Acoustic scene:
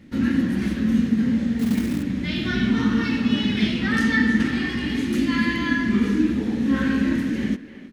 cafe